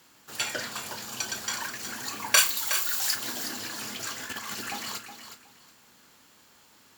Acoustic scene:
kitchen